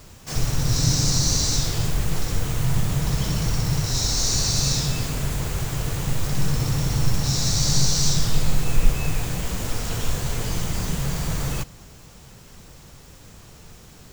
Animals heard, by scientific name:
Magicicada tredecassini